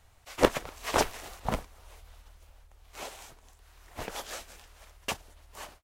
BODY FALL - STAGGER - GET UP
Body stumbles and falls to ground, then staggers and gets up.
body, fall, feet, footsteps, ground, scuff, stagger, stumble, trip